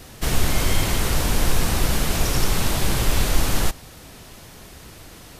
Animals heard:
Blue Jay